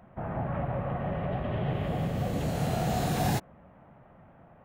The spaceship launches into a brief warp speed, accompanied by a synth piece.
spaceship, sci-fi, science-fiction, atmosphere, synth, futuristic